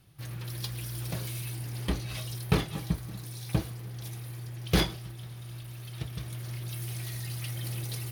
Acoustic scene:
kitchen